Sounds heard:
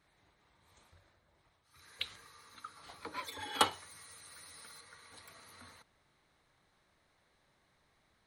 cutlery dishes, running water